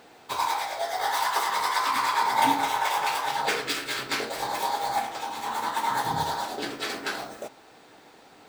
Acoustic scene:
restroom